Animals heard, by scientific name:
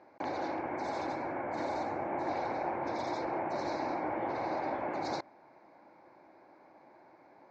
Gymnotympana varicolor